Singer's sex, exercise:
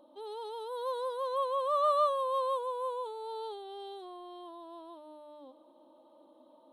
female, scales